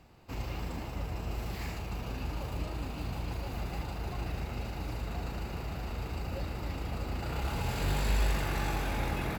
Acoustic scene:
street